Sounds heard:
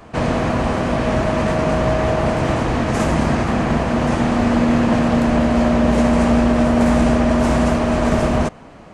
bus, motor vehicle (road), vehicle